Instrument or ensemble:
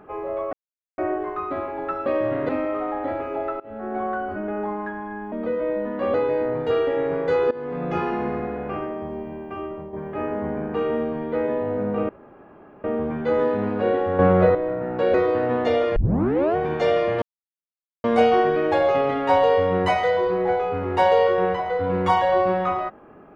solo piano